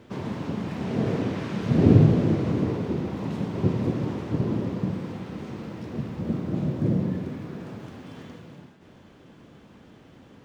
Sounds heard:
thunder, thunderstorm